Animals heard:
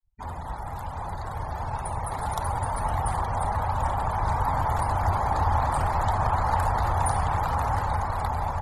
unidentified bird